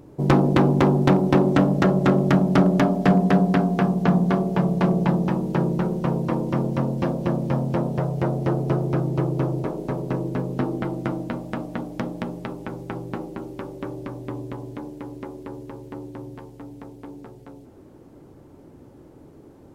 Just making fish music with three drums